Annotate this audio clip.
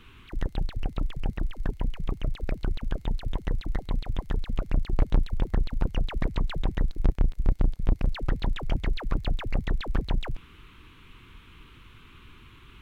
sounds created with modular synthesizer